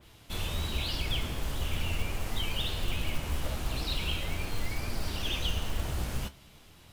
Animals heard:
Black-throated Blue Warbler, Eastern Wood pewee, Red-eyed Vireo, Tufted Titmouse